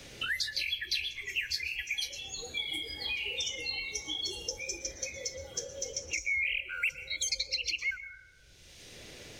garden warbler 2007 04 25
Garden warbler (sylvia borin) singing at the edge of a forest near Cologne, Germany.Vivanco EM35 over preamp into Marantz PMD 671.
ambient, bird, birdsong, field-recording, forest, garden-warbler, nature, spring